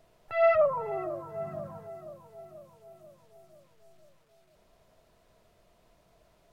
Spacey guitar sound, slide from high E string 12th fret up. Added some reverb and delay.
effect, guitar, mystic, slide, space